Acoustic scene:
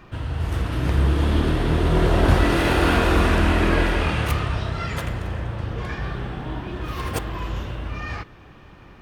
residential area